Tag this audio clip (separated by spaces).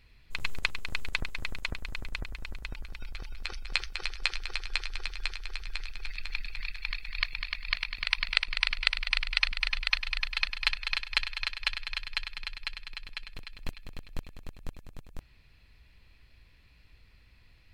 click echo reverb